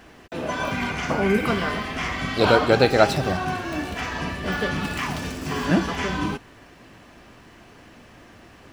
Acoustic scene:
restaurant